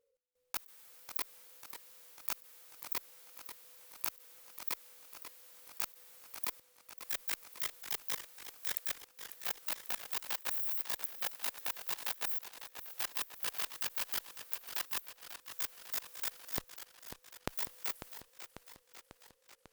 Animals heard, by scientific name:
Rhacocleis baccettii